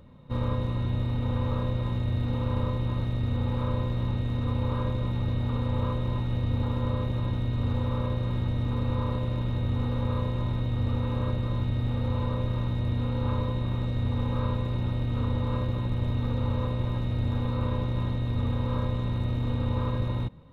Contact microphone recording of an Agilent Tri-Scroll vacuum pump made with the microphone on the front cover plate
Contact, Industrial, Machinery, Mechanical, Mono, Pump, Vacuum